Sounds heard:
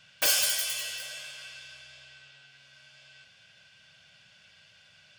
hi-hat, cymbal, percussion, musical instrument, music